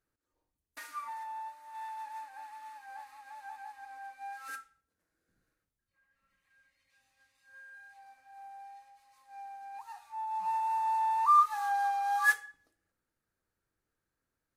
Kaval Play 04
Recording of an improvised play with Macedonian Kaval
Kaval, Macedonian